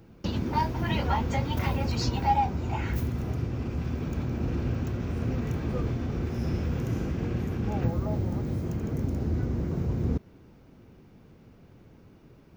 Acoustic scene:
subway